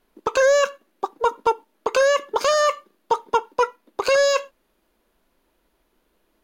chicken clucking
Cartoonish chicken sounds.